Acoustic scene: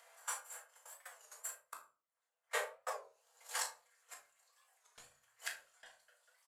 kitchen